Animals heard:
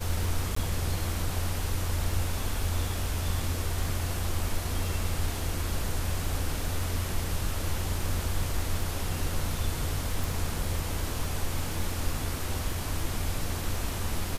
Blue Jay, Hermit Thrush